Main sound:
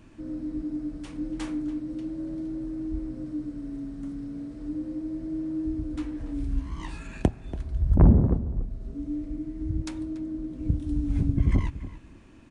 wind